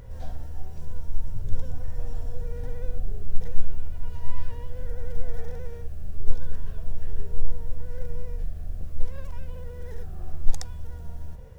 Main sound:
mosquito